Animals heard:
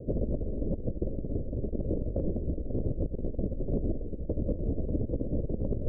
Cinnamon Bracken-Warbler